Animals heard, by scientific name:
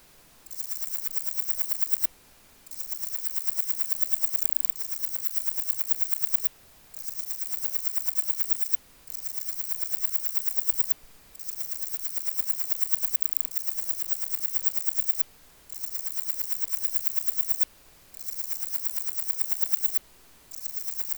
Parnassiana coracis